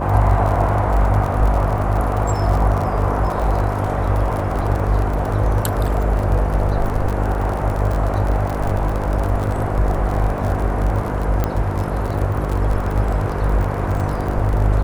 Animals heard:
Song Sparrow, unidentified bird